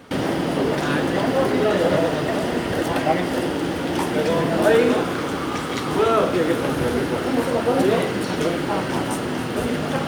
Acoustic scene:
street